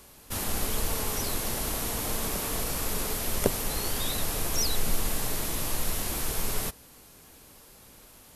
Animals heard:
Eurasian Skylark, Hawaii Amakihi, Warbling White-eye